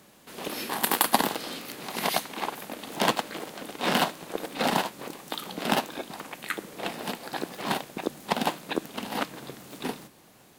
Chips Eating Crunching Binaural Sounds
Try eating something softer while listening to this. It's a mindfuck. The brain is telling that the food is soft and crunchy at the same time. Swallowing is also difficult since it probably relies on sound more than tactile tongue signals with the food.